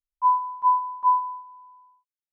short FM generated tones with a percussive envelope
electronic, fm, synth, tones